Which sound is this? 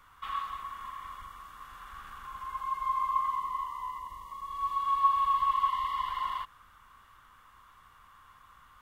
This is a kind of surreal horror ambience I made from a recording in audacity. Applied the Paulstretch as usual and played a little with the speed and roomtone. Hope you guys can use it for all your creepy horror projects!